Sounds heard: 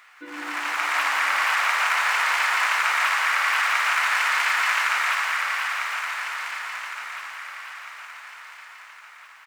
applause, keyboard (musical), musical instrument, music, human group actions